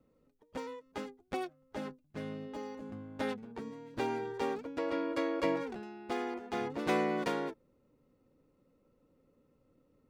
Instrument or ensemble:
acoustic guitar